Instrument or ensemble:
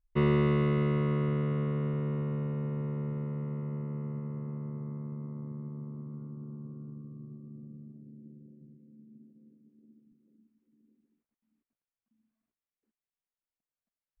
harpsichord